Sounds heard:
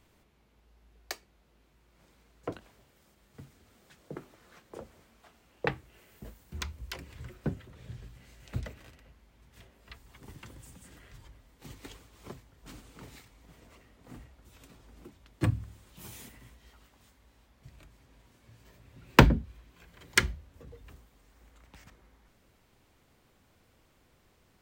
footsteps, light switch, wardrobe drawer open close